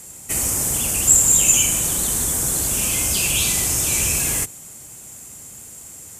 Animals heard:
Black-capped Chickadee, Ovenbird, Red-eyed Vireo, Rose-breasted Grosbeak, Wood Thrush